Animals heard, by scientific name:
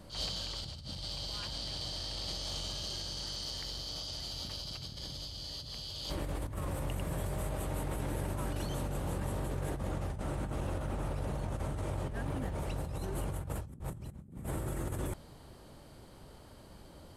Psaltoda plaga